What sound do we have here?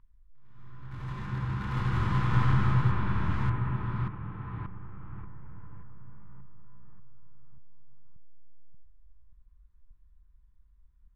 EXPLOSIVE TRANSITION
Cinematic Boom Sound with Audacity Granular Scatter Processor applied.
WHEN USING THIS SOUND I RECOMMEND THAT YOU WRITE DOWN THE ORIGIN SO YOU CAN PROVE IT IS LEGAL.
boom, tnt, epic, explosion, destruction, trailer, transition, cinematic